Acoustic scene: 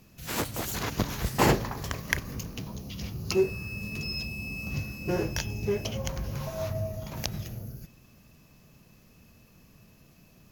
elevator